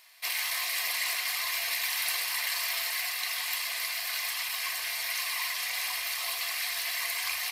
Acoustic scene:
restroom